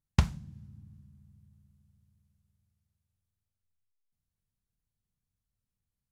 cSonor Kick1 R06
cSonor Kick
Head: 1
Mic: R
Pressure: 6 of 6
The Sonor Kick Set includes many acoustic field recording samples of a Sonor Kick drum. The recordings are separated by categories denoted by a number and letter according to drum head & microphone position, including different volumes/velocities. Here is a key to help you understand:
cSonor Kick[#] [Pan][Pressure]
[#]: Which drum head used.
[Pan]: Which side the microphone were partial to.
[Pressure]: The velocity/hardness the drum was hit at (ascending in intensity)
By providing the different heads, mic positions, and intensities, the Sonor Kick Set has everything you will ever need to get authentic kick drum samples. Enjoy!
01, 1, acoustic, bass, csonor, different, drum, drums, hardness, hit, kick, pressure, sonor, thud